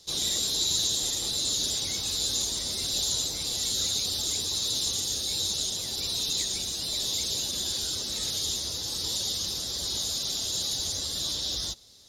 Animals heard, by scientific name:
Psaltoda plaga